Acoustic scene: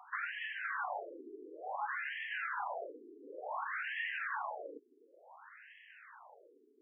subway station